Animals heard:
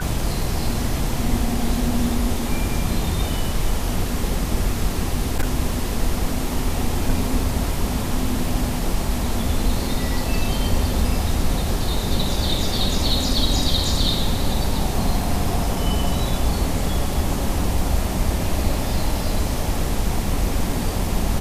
Black-throated Blue Warbler, Hermit Thrush, Ovenbird, Winter Wren